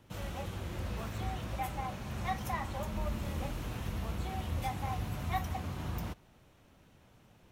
"シャッター昇降中です ご注意ください"
"Please note that the shutter is moving up and down."
A building in Japan closes its shutters, and a pre-recorded female voice alerts anyone nearby to take notice.